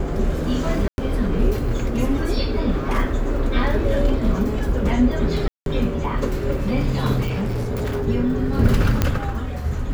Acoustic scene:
bus